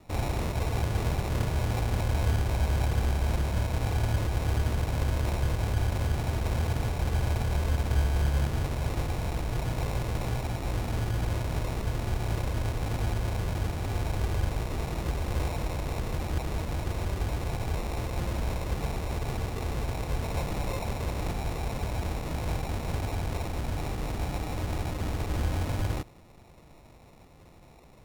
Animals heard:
American Crow, Canada Goose